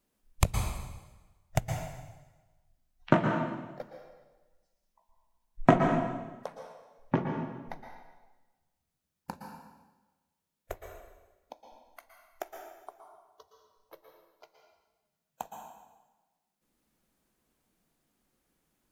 ball handling1
Sound of a stress ball contacting with hands.